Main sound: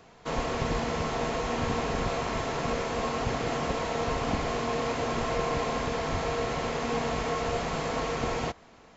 fan